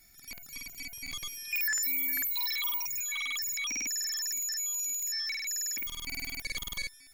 Glitchy Computer (Loop) made with VCV Rack. Blip-Blop.
Gears: Reaper and VCV Rack